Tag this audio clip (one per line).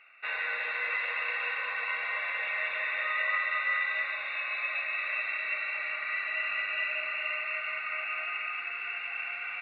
ambient
reaktor
soundscape
space
sweep